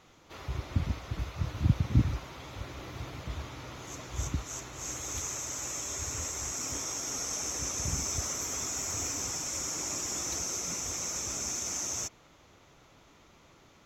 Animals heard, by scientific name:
Tibicina haematodes